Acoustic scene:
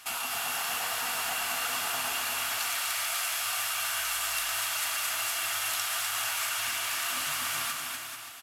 restroom